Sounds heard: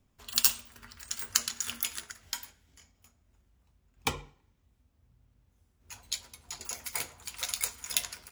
keychain, light switch